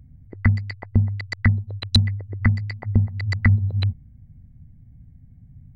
Tick loop 2 (120 bpm)
loop, fx, 120bpm